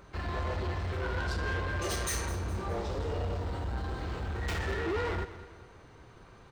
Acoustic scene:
restaurant